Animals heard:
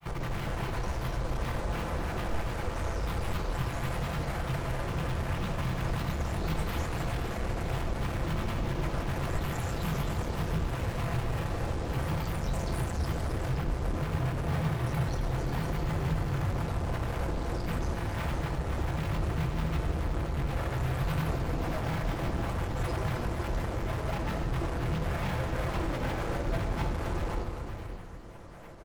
Black-capped Chickadee